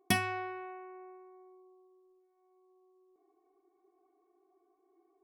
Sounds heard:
acoustic guitar, guitar, plucked string instrument, musical instrument, music